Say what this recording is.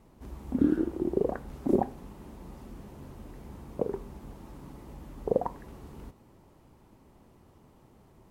This is the sound of air pockets in between my organs croaking -- sounds like a frog or other swampy creature. It was recorded on a Rode Link lav.